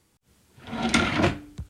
A drawer closing.